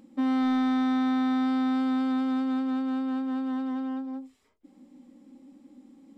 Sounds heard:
wind instrument and woodwind instrument, musical instrument, music